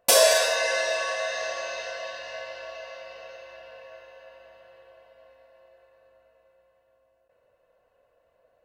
Zildjian A Custom Hi-Hat Cymbals Open Hit
Sampled off of Zildjian A-Custom Hi-Hats